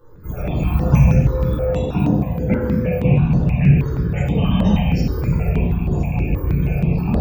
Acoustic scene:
bus